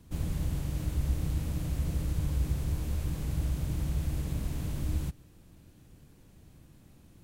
Roomtone Studio 1.09 Rear
Rear recording of surround room tone recording.
roomtone, sound, sounddesign, surround